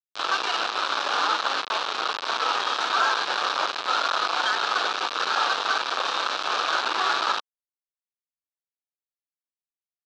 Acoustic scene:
subway station